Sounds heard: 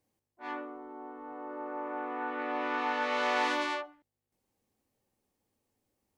keyboard (musical), brass instrument, musical instrument, music